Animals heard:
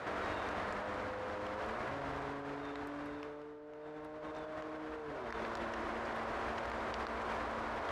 Blue Jay